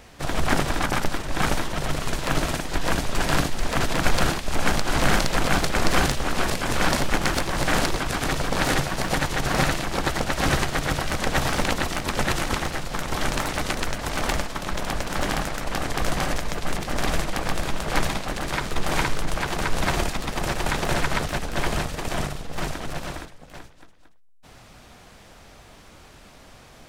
You are flying away in a little helicopter! I used this for the end of a little game I made:
flutter, whirl, whirly-bird, propeller, fan, helicopter, pinwheel, wind-mill, whirr, beating, flapping, spin